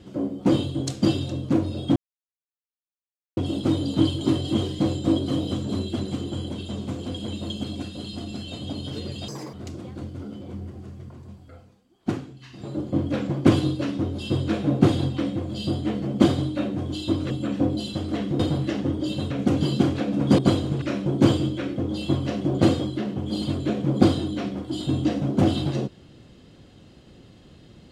BR 051-1 VN ChamMusic
Cham music and dances.
This is a file recorded in Vietnam in October 2008, in which you can hear the traditional music and dances of Cham people.
Recorder : Boss Micro BR.
music, culture, people, Vietnam, instruments, cham, drums, dance, voices, traditional, ethnic